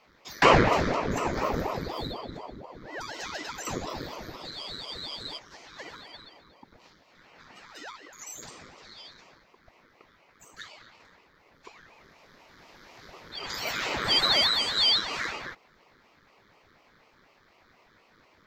CREAKY STAIRWELL DOOR
Sound of creaky stairwell gate opening and slamming closed. Recorded on a Marantz PMD661 with a shotgun mic.